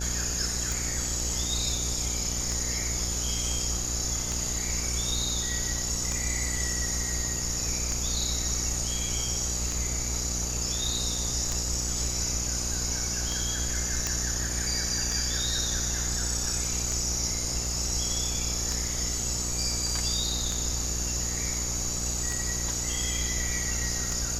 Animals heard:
Black-faced Antthrush, Buff-throated Woodcreeper, Hauxwell's Thrush, Piratic Flycatcher